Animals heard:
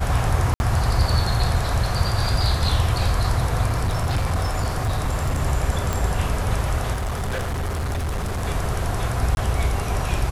Red-winged Blackbird